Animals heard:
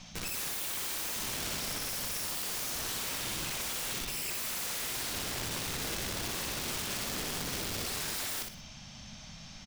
Black-throated Green Warbler, Ovenbird, Wood Thrush